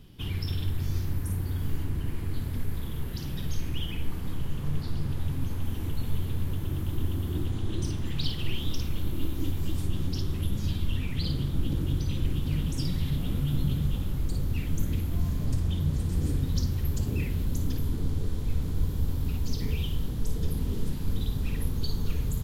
small passbys then bird ambience
Birds with announcer in background, a couple single pass-bys, more distant group passes by behind the microphones, machine noise in background.
Part of a series of recordings made at 'The Driveway' in Austin Texas, an auto racing track. Every Thursday evening the track is taken over by road bikers for the 'Thursday Night Crit'.
ambience, announcer, bicycle, birds, field-recording, human, nature